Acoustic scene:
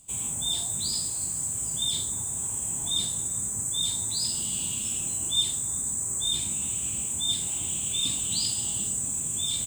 park